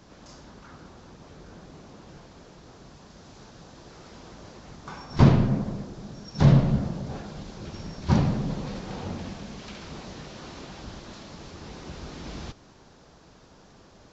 Tapping the door on the wind
Horror sound of tapping and clanging doors at the wind. Can be useful for any horror movie.
abstract, ambient, art, atmospheric, clanging, dark, deep, disturbing, drama, dramatic, fear, ghosts, haunting, horror, mystery, open, patter, scary, sinister, slap, suspense, tapping, tension, terror, threat, wind